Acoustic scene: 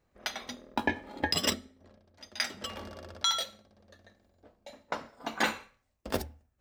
kitchen